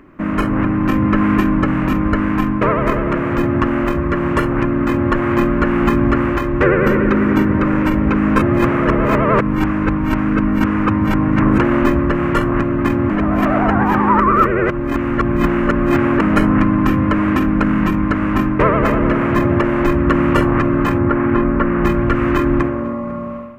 squeaky clean retro beat
layered retro synth beat
beat, clean, retro